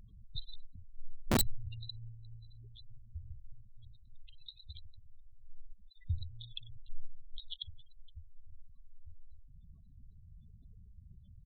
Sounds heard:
chink and clink, glass